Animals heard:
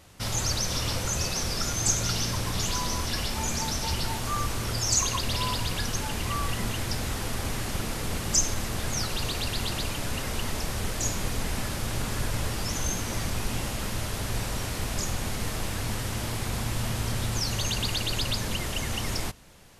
Cabanis's Wren, House Wren, Rufous-and-white Wren, Rufous-capped Warbler